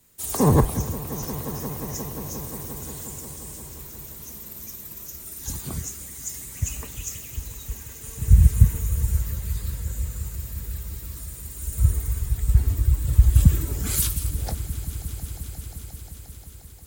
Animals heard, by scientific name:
Yoyetta timothyi